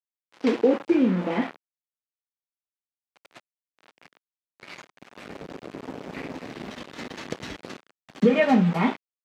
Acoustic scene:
elevator